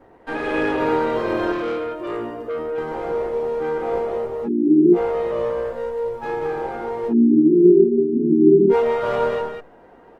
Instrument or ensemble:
wind octet